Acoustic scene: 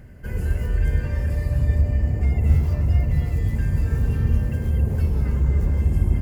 car